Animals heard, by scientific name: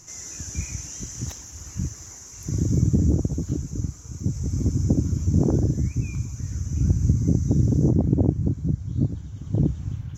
Tibicina haematodes